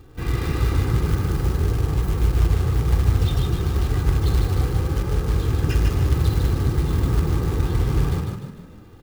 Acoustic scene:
park